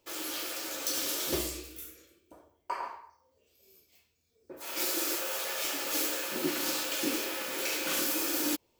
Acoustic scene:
restroom